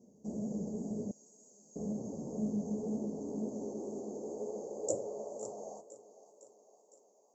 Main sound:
valve